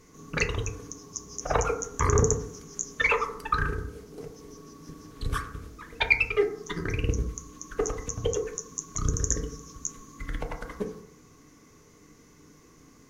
Alien Crickets
crickets, night, chirp, ambience, insects, sci-fi, bugs, alien